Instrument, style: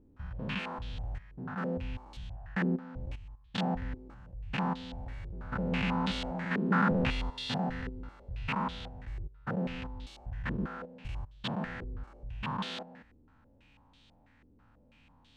drum kit, rock